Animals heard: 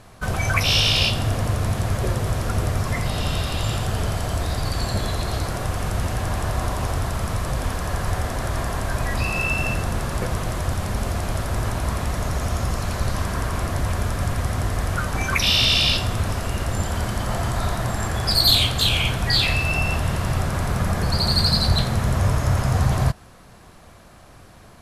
Red-winged Blackbird